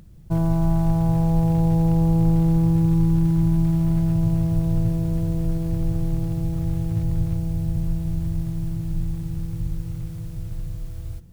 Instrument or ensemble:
grand piano